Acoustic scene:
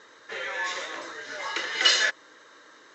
crowded indoor